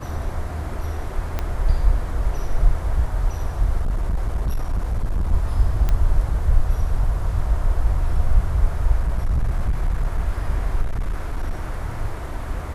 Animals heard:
Hairy Woodpecker